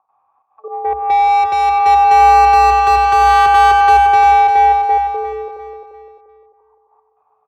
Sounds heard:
wind instrument and woodwind instrument, musical instrument, music